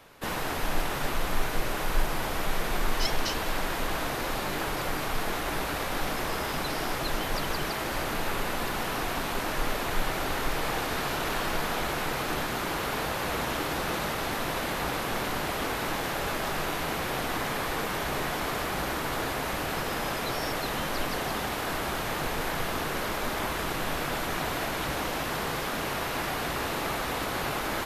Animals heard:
White-crowned Sparrow